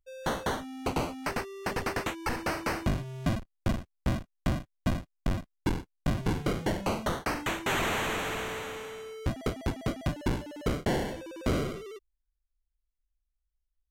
block wave
made with beep box
music, block, beepbox, beats, song